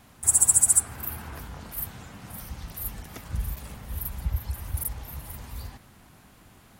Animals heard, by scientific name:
Tettigonia cantans